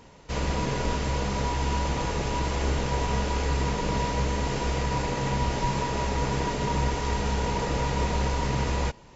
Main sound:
fan